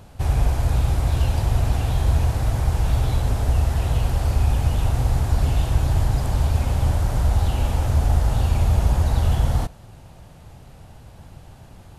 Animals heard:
Red-eyed Vireo